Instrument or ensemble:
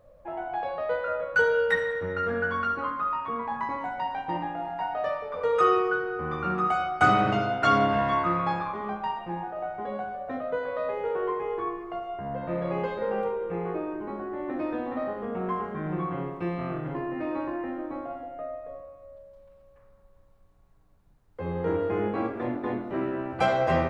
solo piano